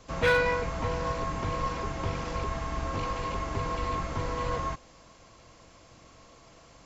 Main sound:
slide rail